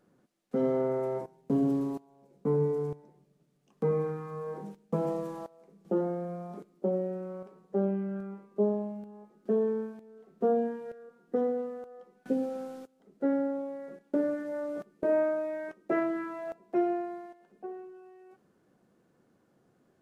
Piano sounds - individual keys as named